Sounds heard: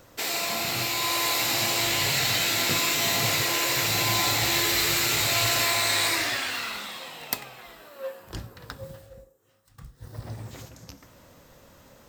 door open close, footsteps, vacuum cleaner